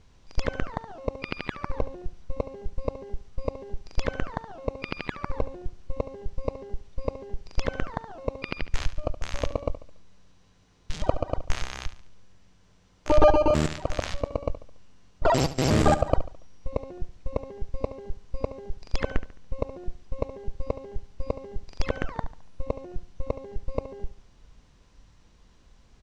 Sound of raw data from a random file, processed with an old DAW. Edited with Audacity (converted to stereo).
binary, bleep, code, computer, data, digital, dos, electronic, emi, file, loading, noise, pc